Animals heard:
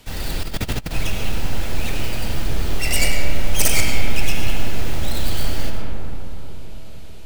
American Robin, Red-eyed Vireo